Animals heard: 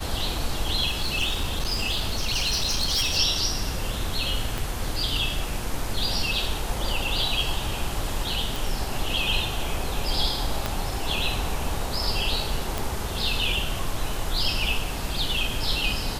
Nashville Warbler, Northern Parula, Red-eyed Vireo